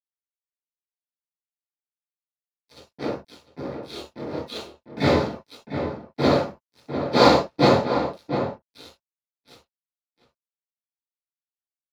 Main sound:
sniff